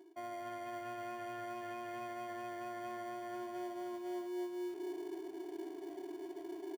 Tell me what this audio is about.
Tenor Sax f3 v95
The format is ready to use in sampletank but obviously can be imported to other samplers. The collection includes multiple articulations for a realistic performance.
saxophone, tenor-sax, sampled-instruments, woodwind, sax, jazz, vst